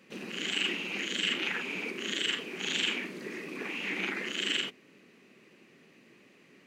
Frogs croacking, some birds in background. PCM-M10 recorder with internal mics. Near San Lorenzo de Calatrava (Ciudad Real, Spain)